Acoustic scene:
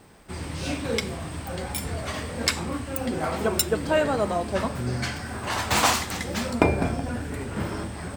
restaurant